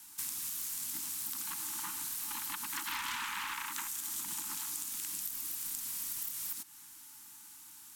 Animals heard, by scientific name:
Baetica ustulata